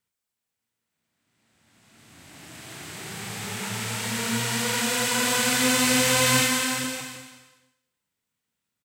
SL Uplifter 02 (v2)
uplifter piched up sound, created with Reaper, Synth1 VST, Wavosaur, Tal-Reverb3.